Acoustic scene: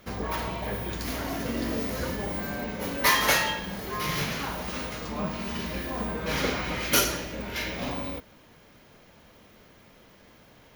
cafe